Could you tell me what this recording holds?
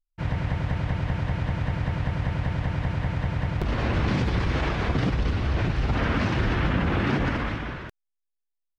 Sounds of war 01.
Explosions, shots and more sound Fx.